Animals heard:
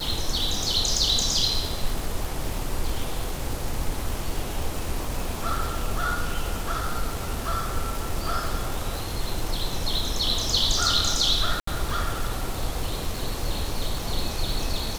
American Crow, Eastern Wood pewee, Ovenbird, Red-eyed Vireo